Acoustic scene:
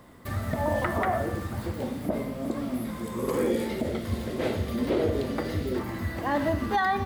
restaurant